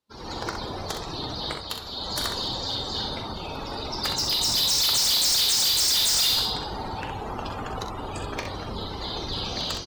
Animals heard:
Ovenbird